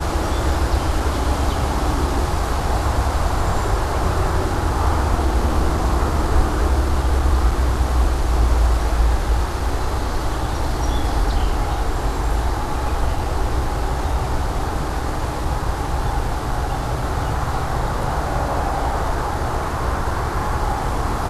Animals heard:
Song Sparrow, unidentified bird